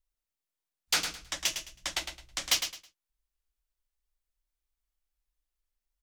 32 baile suecos
baile de zapatos madera
baile, pasos